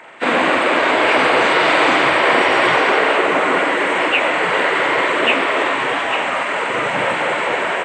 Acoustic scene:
park